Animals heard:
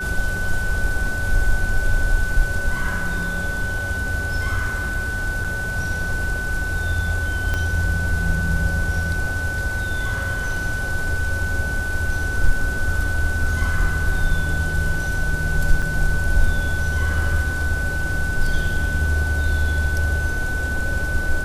American Crow, Black-capped Chickadee, Northern Flicker, Red-bellied Woodpecker, unidentified bird